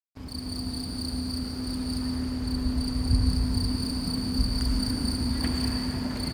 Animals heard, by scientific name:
Gryllus campestris